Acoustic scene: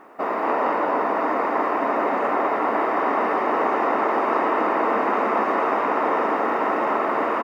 street